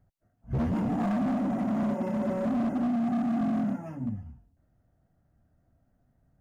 A sound of a monster or demon roaring at the top of its lungs.